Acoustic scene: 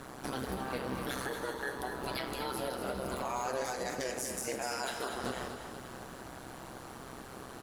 cafe